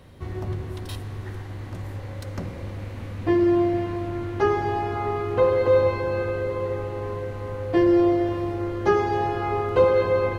Field-recording of a homeless man playing some piano in central station hall at Leeuwarden trainstation, Netherlands.